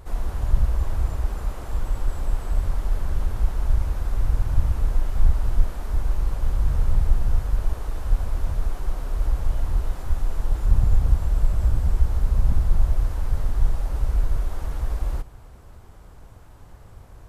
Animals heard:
Golden-crowned Kinglet